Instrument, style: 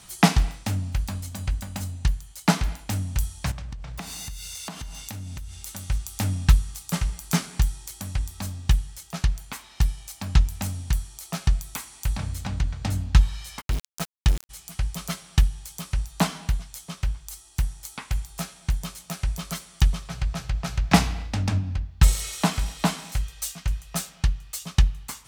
drum kit, afrocuban